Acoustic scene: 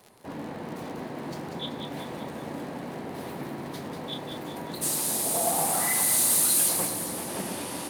bus